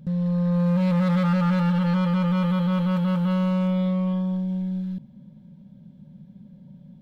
A clarinet sound of a F2 (175 Hz) anf F#2 (185 Hz) performing a vibrato.
Clarinet, mono, F, F2, 2